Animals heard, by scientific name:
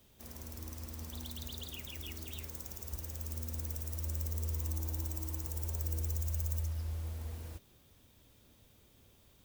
Omocestus rufipes